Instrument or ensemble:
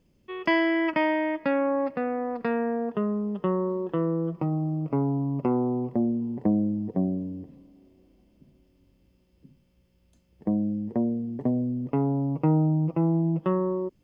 electric guitar